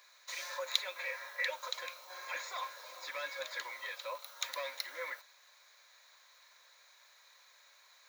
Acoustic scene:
car